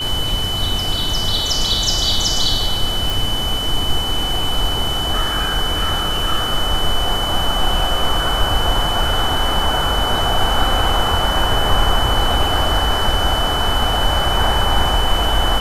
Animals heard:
American Crow, Ovenbird